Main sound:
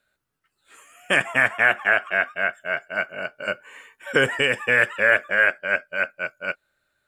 laughter